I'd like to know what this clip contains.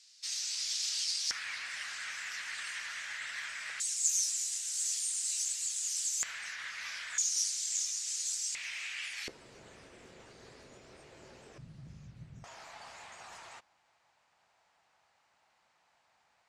Birds nests in a french town, (Joué-lès-Tours)
recorded with zoom H4n at night, in november 2015.
birds, nest, squawking